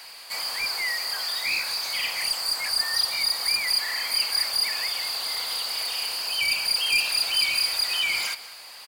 Ambience Nature Crickets Birds STE 013
Nature recording in the "a Chamont-sur-Loire" garden (France). It's rec in the day time. Contains birds, crickets and general ambiance. I hope you will find it useful for you're own projects. Cheers!!
birds, crickets, nature-sound